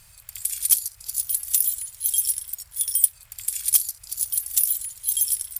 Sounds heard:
keys jangling, domestic sounds and home sounds